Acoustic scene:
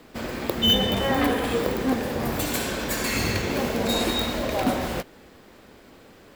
subway station